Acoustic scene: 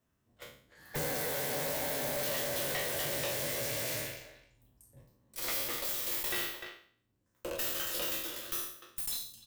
kitchen